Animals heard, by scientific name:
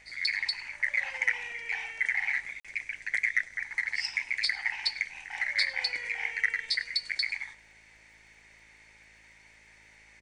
Boana raniceps, Dendropsophus minutus, Dendropsophus nanus, Phyllomedusa sauvagii, Physalaemus albonotatus, Pithecopus azureus